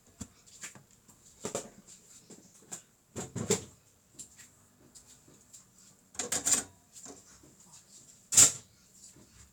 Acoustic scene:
kitchen